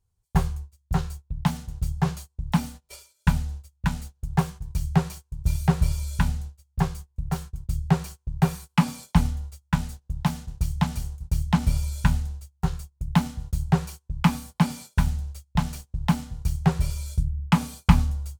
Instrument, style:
drum kit, neworleans